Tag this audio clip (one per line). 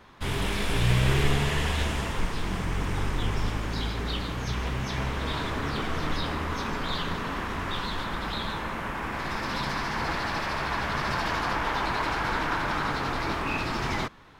Birds
Cars
mittelgrosse
motor
Strasse